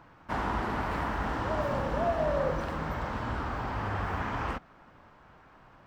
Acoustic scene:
street